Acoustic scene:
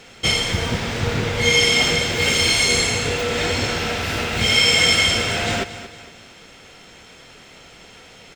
subway